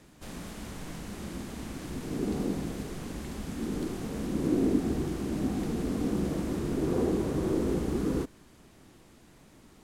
Low Approach F
Airliner flying low over a rural area at night.
These are the FRONT channels of a 4ch surround recording.
Recorded with a Zoom H2, mic's set to 90° dispersion.
4ch, aeroplane, aircraft, airliner, airplane, aviation, field-recording, flight, fly, flying, jet, loud, night, over, pass, plane, surround